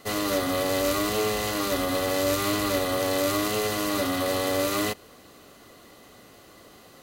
broken pc cooler 4x
My broken cooler (not longer in use!)
broken, cooler, damage, pc